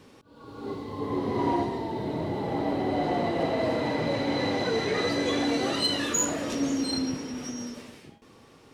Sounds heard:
subway and metro and underground, rail transport, vehicle